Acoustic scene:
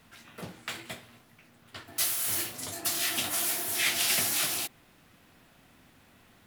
restroom